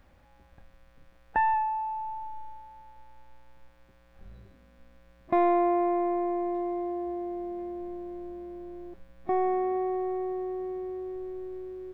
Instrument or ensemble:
electric guitar